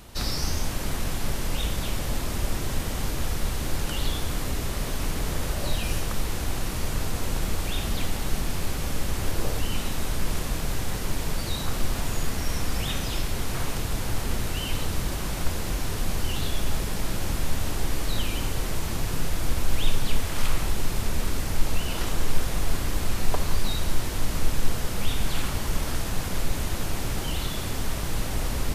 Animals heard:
Black-throated Blue Warbler, Blue-headed Vireo, Brown Creeper